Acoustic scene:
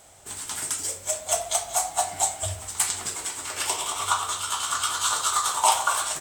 restroom